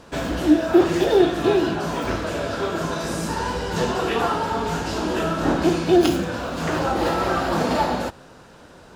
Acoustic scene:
cafe